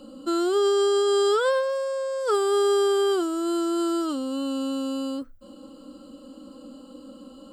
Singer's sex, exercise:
female, arpeggios